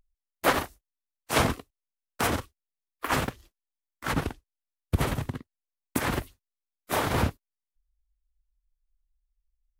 Footsteps Walk (x12)- Moutain Boots - Snow.
Gear : Tascam DR-05